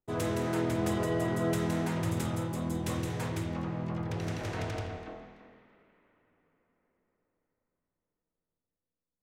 Dẫn Đi Chơi Phần 1
Background music for short animción 'Bay Đến Rạp Phim' version 2022.03.21. Create use Garageband with World Music and Remix Jam Pak.
Bay Đến Rạp Phim - 2022.03.21:
action, cartoon, movie, music